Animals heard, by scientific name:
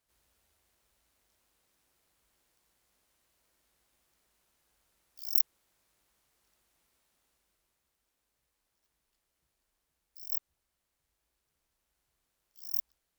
Melanogryllus desertus